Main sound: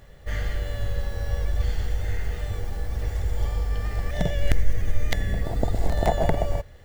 mosquito